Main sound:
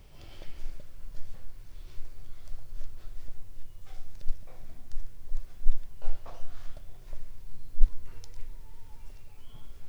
mosquito